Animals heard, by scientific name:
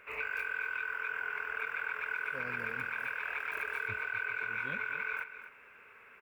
Gryllotalpa gryllotalpa